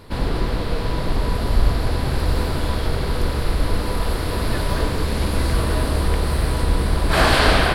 Binaural recording. Used in-ear microphones. It's the ambient sound of the Munich Central Station's platforms.
central, platforms, munich, station, train, field-recording, ambient, binaural